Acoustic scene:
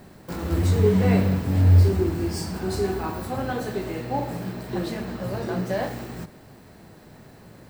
cafe